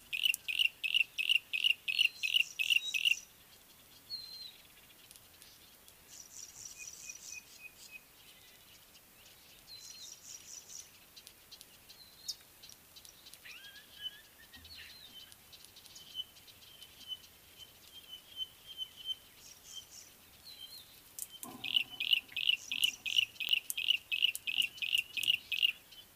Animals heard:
Pale Prinia, Pygmy Batis, Red-backed Scrub-Robin, Yellow-breasted Apalis